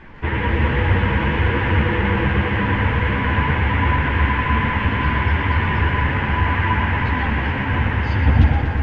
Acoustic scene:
car